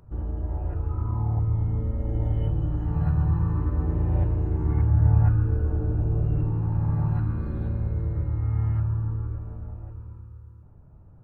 Horror Transition
A transition created using the Chuck music programming language. Sound was obtained after processing the following file:
After being processed with Chuck, some effects were applied with Sony Sound Forge Pro 10.
cinematic, demon, devil, drama, evil, fear, ghost, ghostly, haunted, hell, horror, nightmare, paranormal, phantom, scary, sinister, sound, spectre, synthesis, terrific, transition